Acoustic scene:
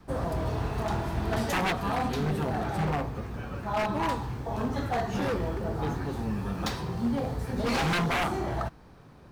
restaurant